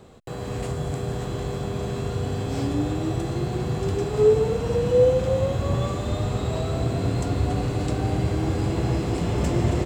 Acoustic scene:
subway